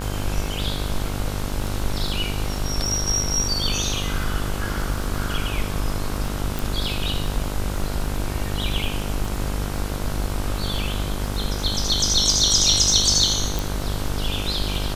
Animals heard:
American Crow, Black-throated Green Warbler, Ovenbird, Red-eyed Vireo, Wood Thrush